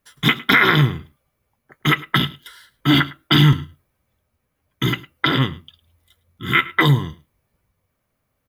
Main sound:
throat clearing